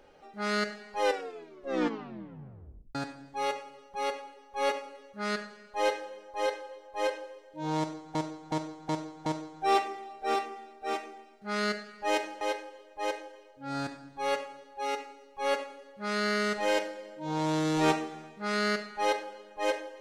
Thirty seconds of upbeat happy pirate accordion music, good for the background in a seafood restaurant or marina-side pub where all the salty dogs go for a beer after a long day of riding the high seas.